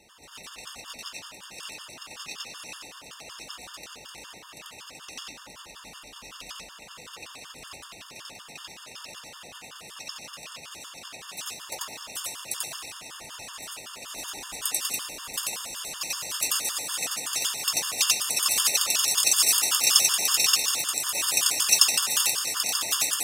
121030 1429 dortmund-gleiwitzstr hagel
Light hail on a tin roof at metro-station Gleiwitzstraße, Dortmund.
Train arriving and departing.
Some people talking.
Ticket stamping machine noise at 1:14
Recorded on mobile phone huawai ideos x3 with recforge pro app
field-recording, hail, soundscape, train